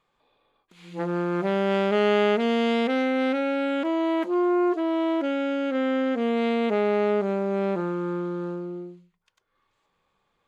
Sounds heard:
wind instrument and woodwind instrument, musical instrument, music